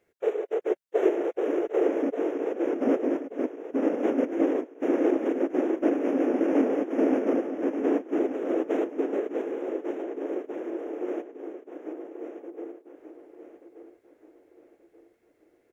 Fragmented Wind Sound
Wind sound mixed with Reaper effects. The effect is that of a fragmented sound.
Wind, Fragmented, Mixing, Noise